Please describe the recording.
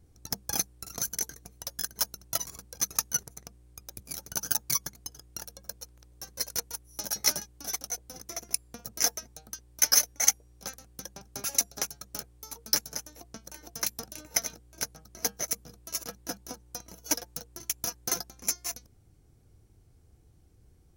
Razor Blade On Acoustic Guitar - 8 of 8
[[This sound pack contains 8 sounds total, and this is # 8 of 8.]]
Use it, sell it, do anything and everything with it. I only hope it's useful for someone! However, I'd love to hear about any projects you use my sounds with!!
Abstract, creepy sounds I recorded after watching this video on Hans Zimmer's creation of the score to the original Dark Knight soundtrack:
(Fascinating video, give it a watch! :D)
- I found an old rusty razorblade (if it ain't rusty it ain't emo, amiright? amiright? Oh god that's in poor taste)
- and just started scraping it over the copper-wound strings of my Seagull S6 acoustic guitar in which I've installed an electronic pickup.
- Recorded into Reaper on my mid-2014 Macbook Pro, via direct in through a Zoom H4N in audio-interface mode.
Only processing: gentle EQ highpass at 95 hz. And some slight gain reduction.
These sounds remind me somehow of creepy film scores where the strings do that erratic pizzicato thing that sends tingles up your spine.